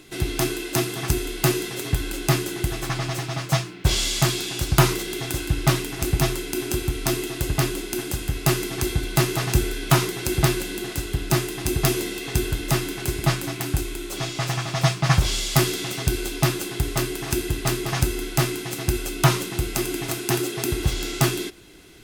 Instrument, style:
drum kit, dance